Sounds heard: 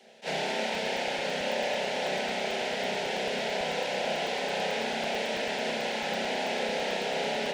water